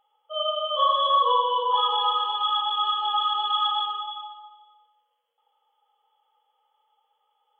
synthchorus AH D# C# B G#
Synthetic Chorus_AH_D#_C#_B_G# Stereo
synthetic, sequence, short, chorus, voices